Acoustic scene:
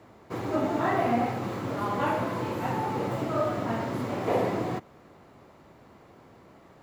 crowded indoor